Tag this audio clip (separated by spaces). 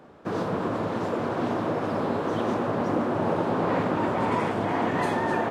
car traffic rooster birds ambience city chicken residential morning